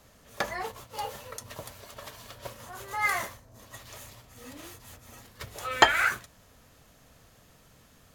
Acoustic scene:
kitchen